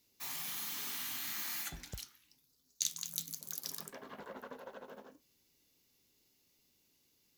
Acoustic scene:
restroom